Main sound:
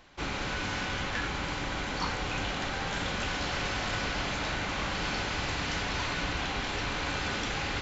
pump